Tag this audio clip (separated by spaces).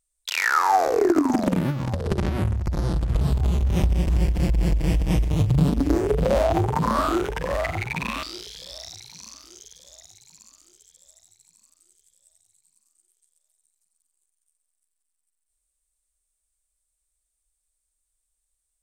acid sfx weird fx sound-design sweep synth sci-fi future freaky electronic